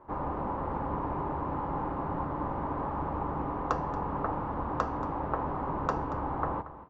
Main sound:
valve